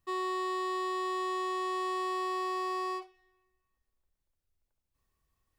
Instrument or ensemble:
accordion